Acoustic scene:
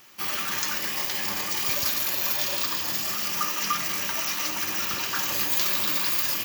restroom